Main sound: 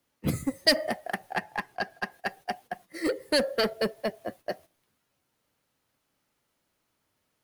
laughter